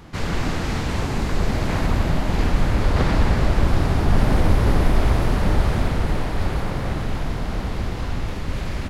porto 22-05-14 waves during a storm, wind, walking
Breaking waves in a stormy day with wind, sand beach. Walking away with changes in soundscape
atlantic, beach, binaural, field-recording, ocean, rock, sand, sea, sea-side, spring, storm, surf, tide, water, wave, waves, wind